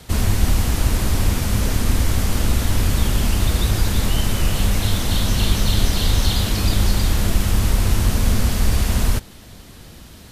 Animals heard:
Ovenbird, Purple Finch